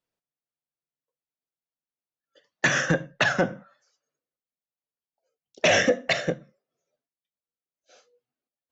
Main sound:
cough